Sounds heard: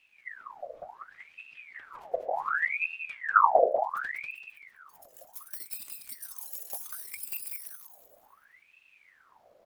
footsteps, keychain